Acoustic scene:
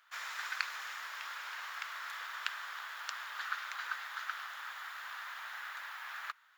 street